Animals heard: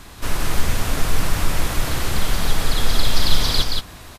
Ovenbird